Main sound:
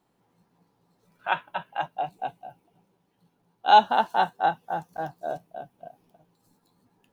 laughter